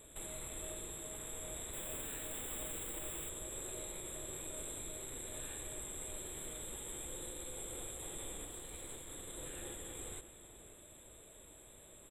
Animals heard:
Tawny-bellied Screech-Owl